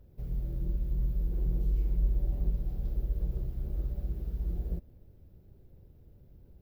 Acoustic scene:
elevator